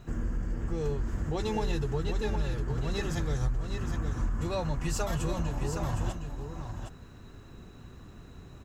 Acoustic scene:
car